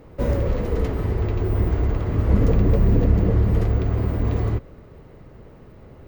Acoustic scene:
bus